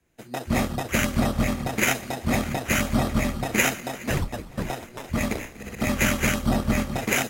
Crushed XHuman136
Another one of my Human Drum Kits at 136 BPM. Dope.
Beat, BPM, vocal, crushed, voice, bit, 8-bit, Human